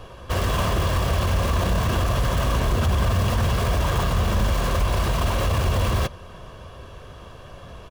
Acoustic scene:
park